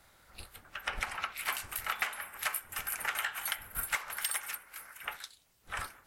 G7 opening door with keys
unlocking a door with keys
entrance, door, unlocking